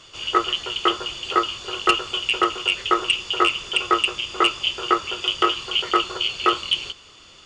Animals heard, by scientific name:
Boana faber, Elachistocleis bicolor, Sphaenorhynchus surdus